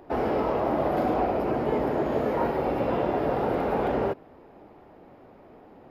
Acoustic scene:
crowded indoor